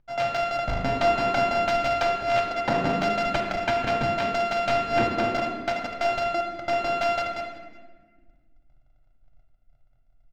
Glitch rythme 01
rythme, rhythm